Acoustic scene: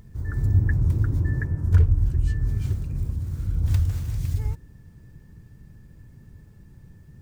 car